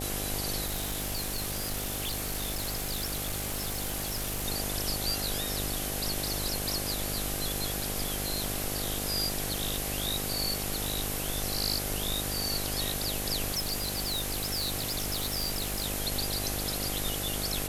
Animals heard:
Eurasian Skylark, Hawaii Amakihi